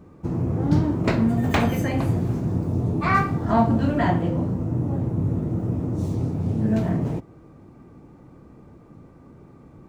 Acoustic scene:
elevator